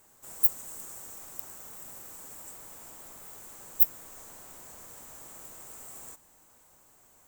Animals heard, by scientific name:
Steropleurus andalusius